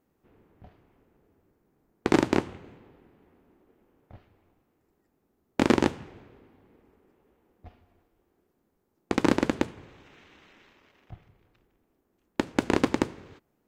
Fuegos 2016 Binaural
2016 Fireworks recorded with a Soundfield SPS200 on a Aeta 4Minx, processed by HarpexB
2016, ambisonic, Binaural, Fireworks, soundfield, sps200